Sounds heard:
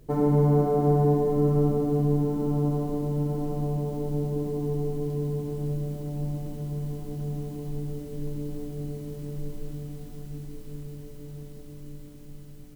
piano, keyboard (musical), musical instrument, music